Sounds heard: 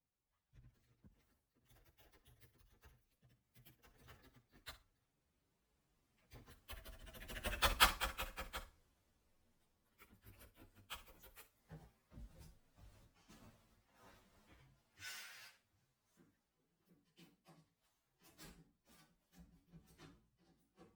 keyboard typing, window open close